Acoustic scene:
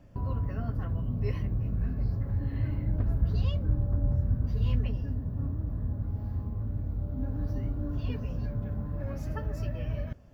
car